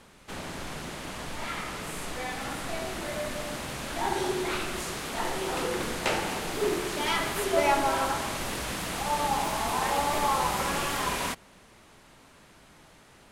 Knigdoms of the Night (A Virtual Walk-Through of the Caves)
A virtual walk-through of the cave exhibit in the Kingdoms of the Night exhibit.
kingdoms, a-virtual-walk-through-of-the-caves, caves, virtual, nature, a, henry, doorly, wildlife, through, henry-doorly, walk, field-recording, kingdoms-of-the-night